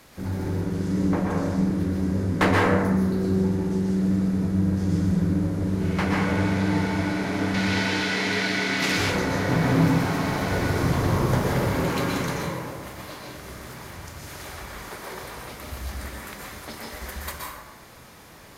Aalen Hotel Lift Ride
This is a recording of walking from the car-park of the Ramada Treff (Aalen Germany) into the lobby, lift then entering my room.